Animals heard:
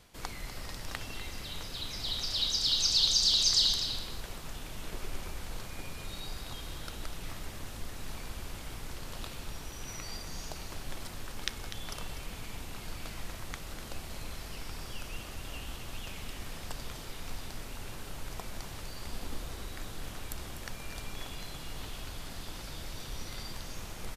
Black-throated Blue Warbler, Black-throated Green Warbler, Eastern Wood pewee, Hermit Thrush, Ovenbird, Scarlet Tanager